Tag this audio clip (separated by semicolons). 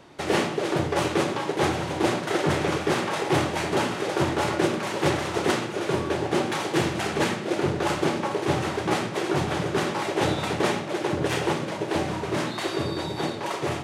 agogo; bateria; batucada; bloco; brazil; caixa; drum; escola; escola-de-samba; percussion; repinique; rio; rio-de-janeiro; samba; samba-school; surdo; tamborim